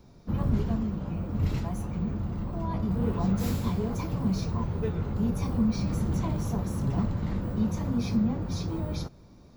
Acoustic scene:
bus